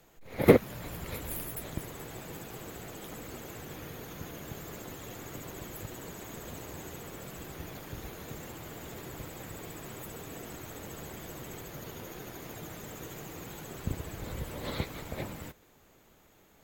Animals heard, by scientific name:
Allonemobius allardi